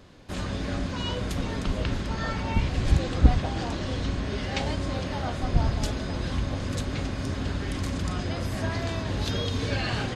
capemay ferry barlong
An empty bar from the starboard deck on the Cape May-Lewes Ferry heading south recorded with DS-40 and edited in Wavosaur.
boat, field-recording, new-jersey, ocean